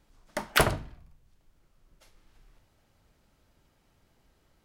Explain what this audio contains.
garage door shutting
Shutting the door from the house to the garage.
click, wooden